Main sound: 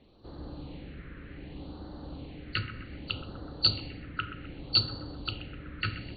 valve